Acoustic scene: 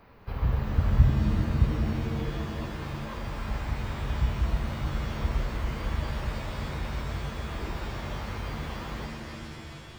park